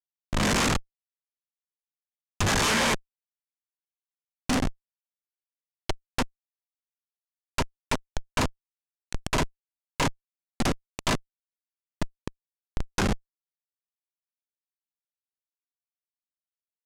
Piano Destruction - Squeak 3
Wooden shards of a partially destroyed piano being jiggled to produce a squeaking sound. Recorded close so less of the room is heard. Recorded in 2001.